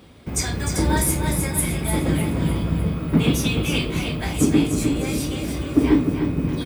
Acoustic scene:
subway